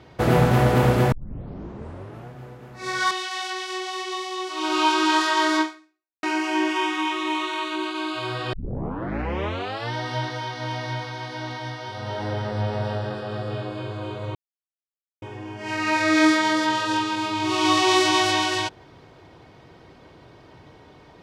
as orelhas do donkey kelly
sounds, space, wave, future, radio, SUN, star